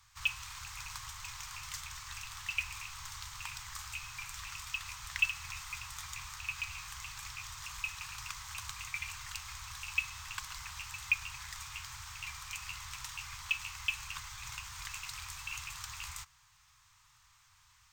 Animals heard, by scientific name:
Leptodactylus latrans, Sphaenorhynchus surdus